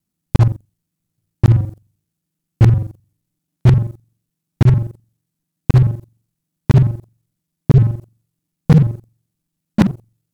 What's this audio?
1983 Atlantex MPC analog Drum Machine tom drum sounds